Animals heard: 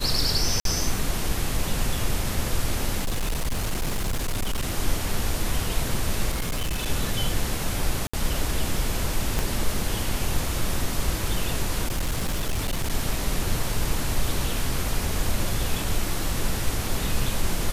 Black-throated Blue Warbler, Hermit Thrush, Red-eyed Vireo